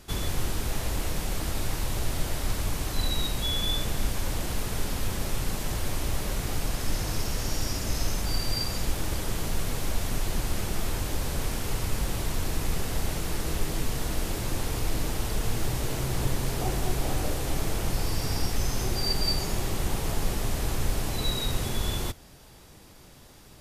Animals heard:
Black-capped Chickadee, Black-throated Green Warbler, Northern Parula